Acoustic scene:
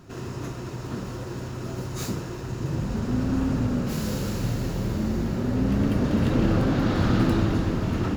bus